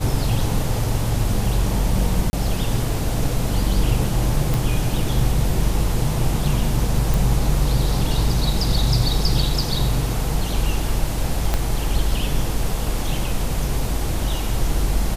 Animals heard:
Ovenbird, Red-eyed Vireo